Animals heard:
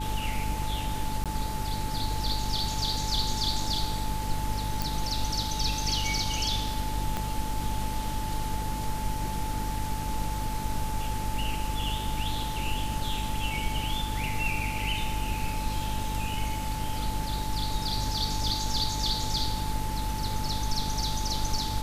American Robin, Ovenbird, Rose-breasted Grosbeak, Scarlet Tanager